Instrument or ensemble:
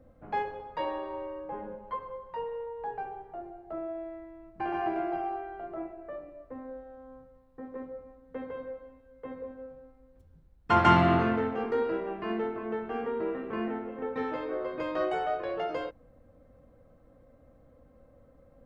solo piano